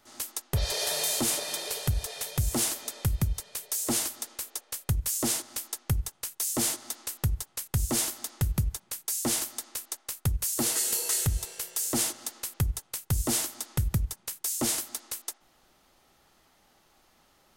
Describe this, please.
Snarein2kickstepWHFullLOOP
179BPM, Bass, Beat, DnB, Dream, Drum, DrumAndBass, DrumNBass, dvizion, Fast, Heavy, Loop, Pad, Synth, Vocals